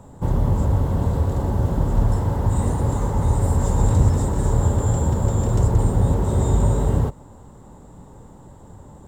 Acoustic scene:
car